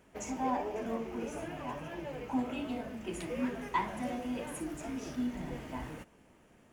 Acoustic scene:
subway station